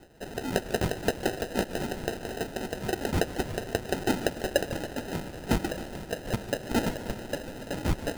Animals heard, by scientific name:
Boana bischoffi, Leptodactylus latrans, Sphaenorhynchus surdus